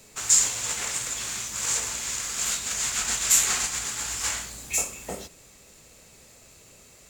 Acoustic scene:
restroom